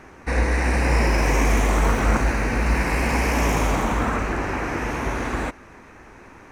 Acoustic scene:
street